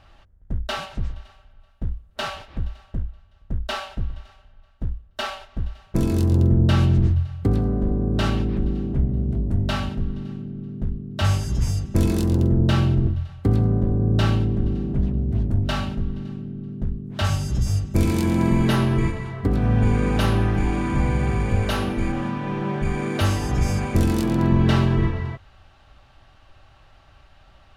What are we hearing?
City Life Ambient
A trip hop type of urban sounding song with beat.